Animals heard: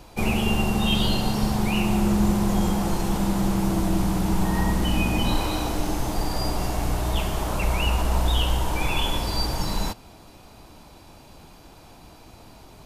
Black-throated Green Warbler, Hermit Thrush, Scarlet Tanager